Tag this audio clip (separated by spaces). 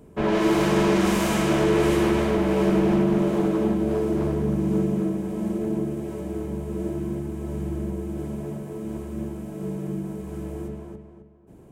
choir pad synth warm